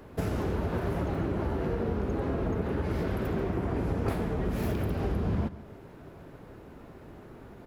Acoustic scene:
crowded indoor